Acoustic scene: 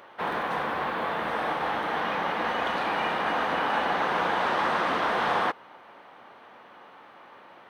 street